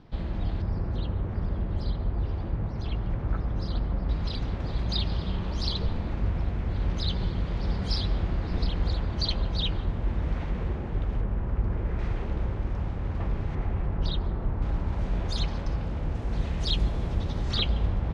ambience - Moscow city birds in wintertime
field-recording, Russia, Moscow, ambience